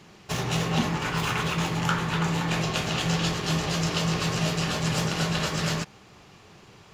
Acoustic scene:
restroom